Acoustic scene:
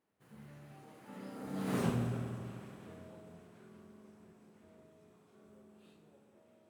cafe